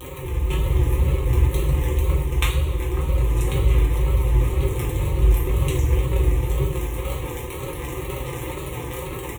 large olivetree logs burning, no crackling /troncos de olivo ardiendo, casi no crepitan
house, andalucia, south-spain, nature, field-recording